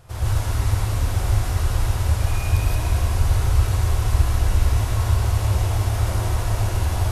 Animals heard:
Blue Jay